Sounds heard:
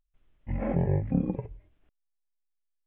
growling, animal